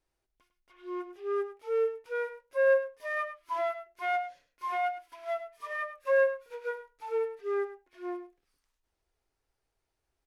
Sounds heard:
wind instrument and woodwind instrument, musical instrument, music